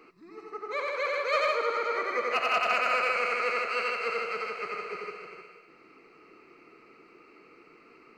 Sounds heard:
laughter, human voice